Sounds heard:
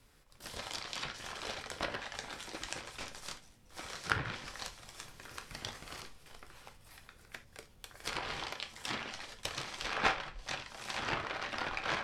crumpling and crinkling